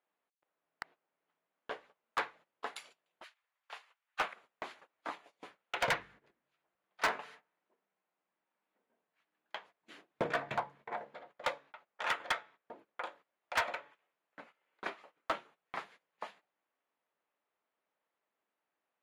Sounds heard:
door open close, footsteps, keychain